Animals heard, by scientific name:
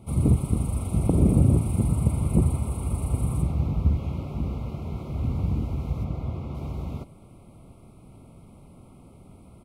Okanagana canadensis